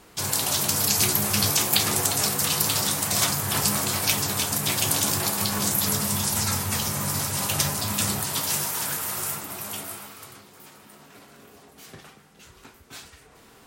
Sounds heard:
footsteps, running water